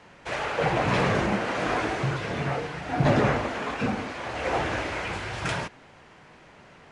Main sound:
ship or boat